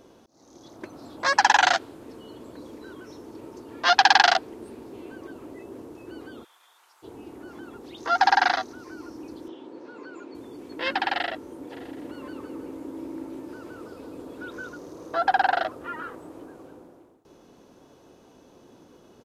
ag27jan2011t05
Recorded January 27th, 2011, just after sunset.